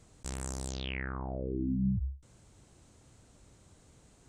Sounds like a warp down. Made with FL Studio 9